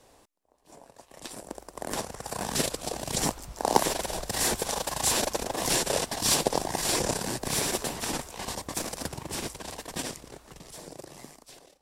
Walking on snow 3
walk, frost, foot, walking, winter, feet, ice, footsteps, snow, ground, steps, step, footstep, running, freeze